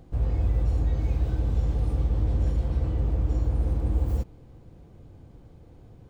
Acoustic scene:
bus